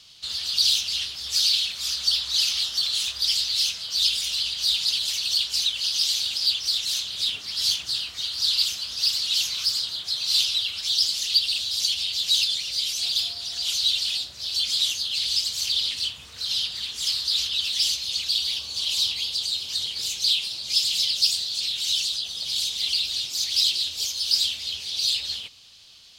Birds singing at dawn, 6 o'clock, summer in a garden in a residential area, all of the birds in a three close of the microphone.
Recorded with a Soundfield SPS200 microphone in a Sound Devices 788T recorder, processed in Nuendo 10.3 with Harpex-X
5.1 (L, R, C, Sub, Ls, Rs)